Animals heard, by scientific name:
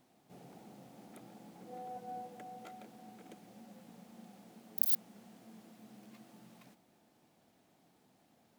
Odontura macphersoni